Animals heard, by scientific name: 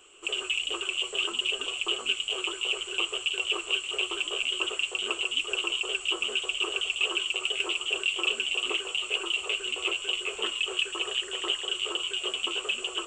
Boana bischoffi, Boana faber, Leptodactylus latrans, Sphaenorhynchus surdus